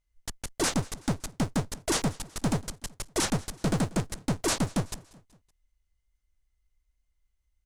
Atari ST Beat 03
Beats recorded from the Atari ST